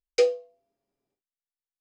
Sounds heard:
cowbell, bell